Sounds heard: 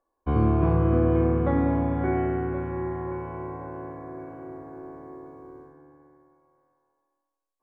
piano, keyboard (musical), musical instrument, music